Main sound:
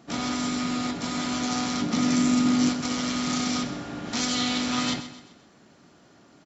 slide rail